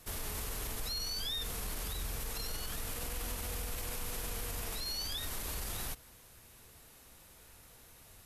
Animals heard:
Hawaii Amakihi